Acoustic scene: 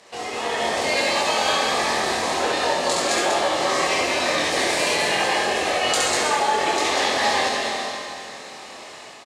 crowded indoor